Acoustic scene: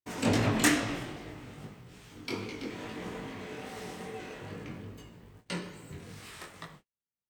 elevator